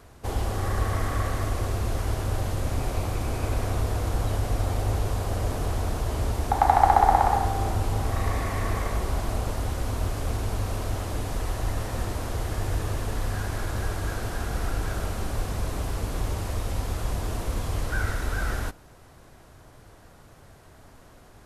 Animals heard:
American Crow, unidentified bird